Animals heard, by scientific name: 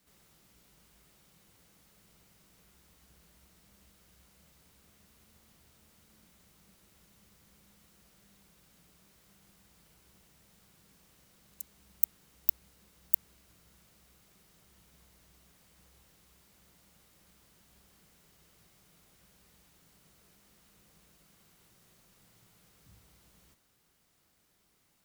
Tylopsis lilifolia